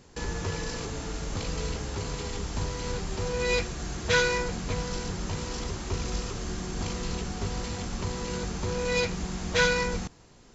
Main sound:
slide rail